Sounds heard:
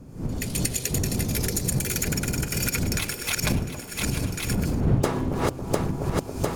thump and thud